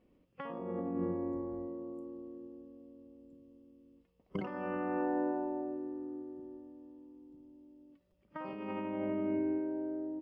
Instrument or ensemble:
electric guitar